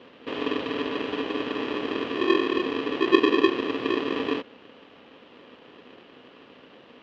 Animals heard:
Belted Kingfisher